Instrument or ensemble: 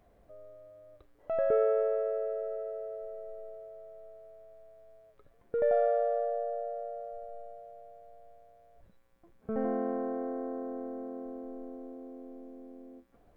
electric guitar